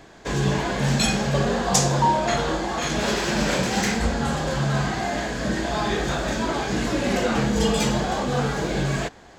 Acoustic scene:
crowded indoor